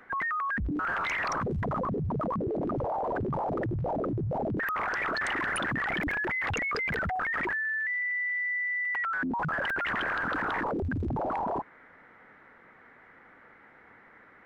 Harsh sound.
Broken bleeps created with a feedback loop in Ableton Live.
The pack description contains the explanation of how the sounds where created.
beep, bleep, circuit-bent, distortion, feedback, Frequency-shifter, harsh, hum, noise, pitch-tracking